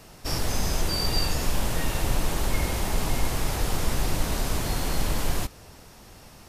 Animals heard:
Black-throated Green Warbler, Blue Jay